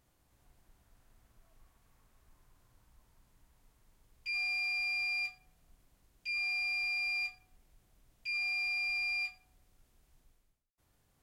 Washing Machine Finish Beep
Washing machine unlocks the door and beeps three times to indicare the end of the cycle.